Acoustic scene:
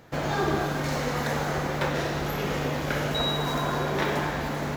subway station